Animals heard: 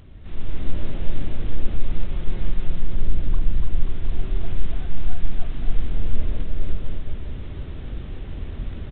Hawaiian Petrel